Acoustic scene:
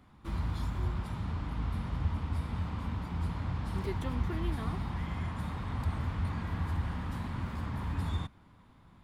car